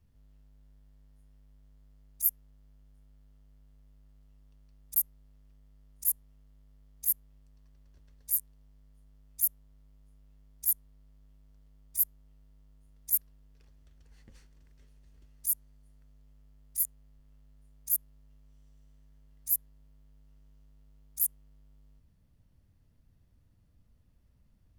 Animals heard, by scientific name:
Eupholidoptera uvarovi